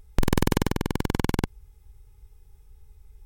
APC-LowClicker1
noise, Lo-Fi, glitch, APC, drone, diy, Atari-Punk-Console